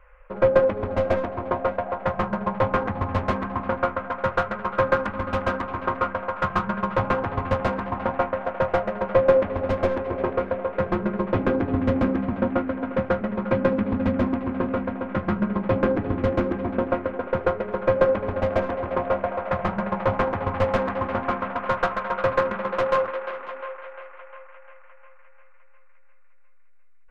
Synth Loop 36 4 - (110 BPM)
This sound or sounds was created through the help of VST's, time shifting, parametric EQ, cutting, sampling, layering and many other methods of sound manipulation.
dub, electro, production, cool, Loop, sample, samples, music, smp, studio, dubstep, Synth, bass, fl